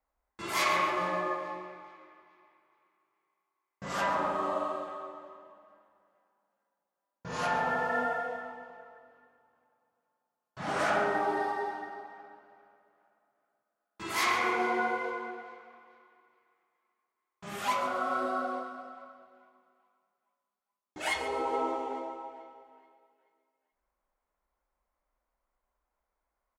Small poofs of flux
A sound when some magics goes totally wrong and down the drain in a gigantic epic failure. The consequence is that bad things starts to appear in the world like taint or flux. Those who've been playing FTB knows what I'm talking about.